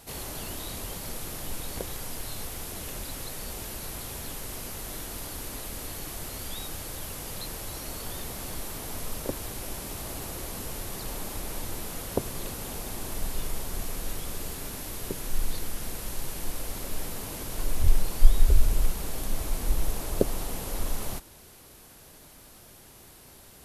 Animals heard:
Eurasian Skylark, Hawaii Amakihi